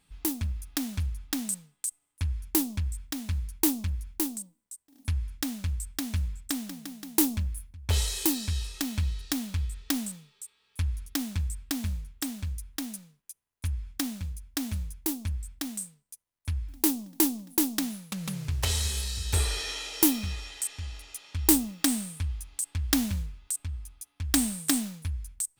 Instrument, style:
drum kit, neworleans